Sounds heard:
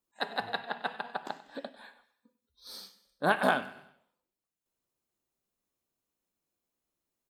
laughter, human voice